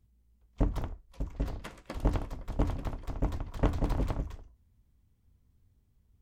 Frantically rattling a locked door. I used it when a character realized they were trapped and locked in a house.
door, frantic, knob, lock, locked, panic, rattle, rattling